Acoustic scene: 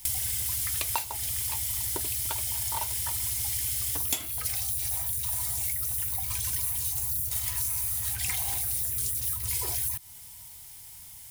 kitchen